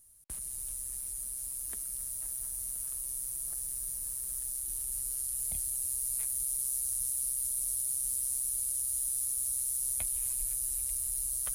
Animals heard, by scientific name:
Okanagana tristis